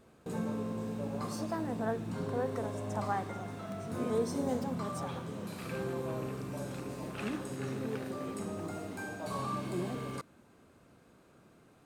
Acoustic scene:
cafe